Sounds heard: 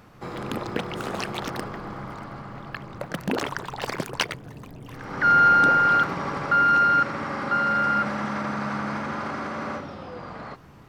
alarm